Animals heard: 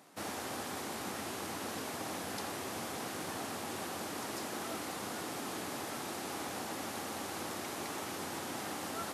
Canada Goose